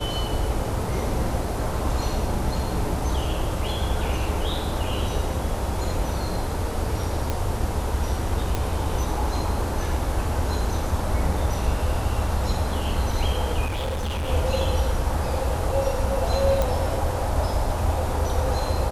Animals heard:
American Robin, Barred Owl, Red-winged Blackbird, Scarlet Tanager